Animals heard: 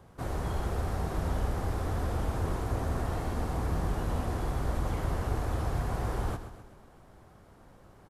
unidentified bird